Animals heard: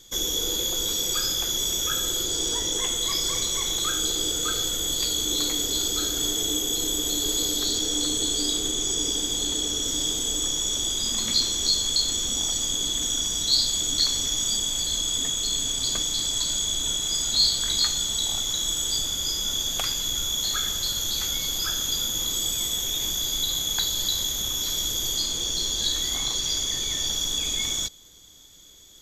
Black-billed Thrush, Ferruginous Pygmy-Owl